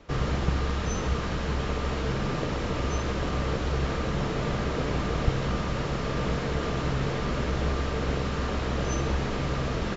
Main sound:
fan